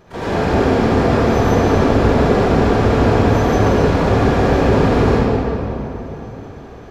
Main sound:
fan